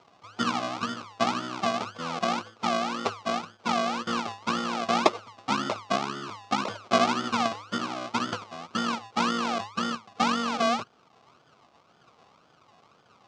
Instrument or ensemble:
acoustic guitar